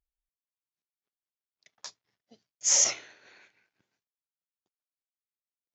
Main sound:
sneeze